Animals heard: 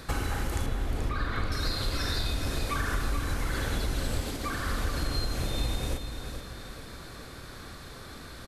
Black-capped Chickadee, Common Yellowthroat, Northern Waterthrush, Red-bellied Woodpecker, Yellow-bellied Sapsucker